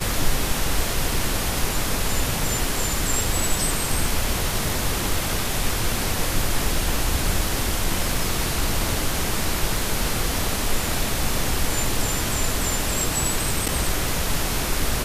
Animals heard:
Golden-crowned Kinglet